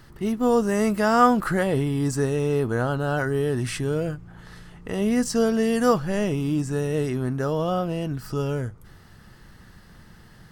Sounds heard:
singing, human voice